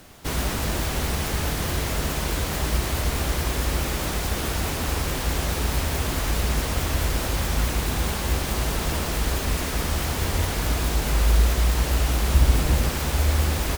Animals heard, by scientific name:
Chorthippus acroleucus